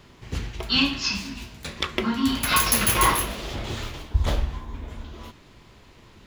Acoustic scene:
elevator